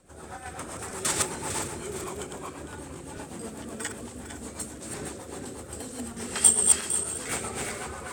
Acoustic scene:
restaurant